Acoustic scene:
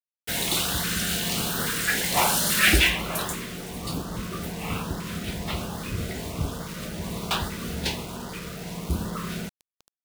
restroom